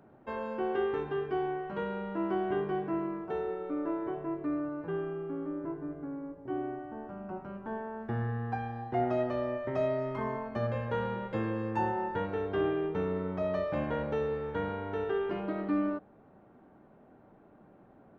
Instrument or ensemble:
solo piano